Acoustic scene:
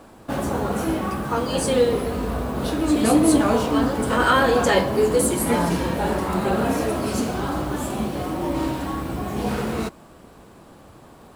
cafe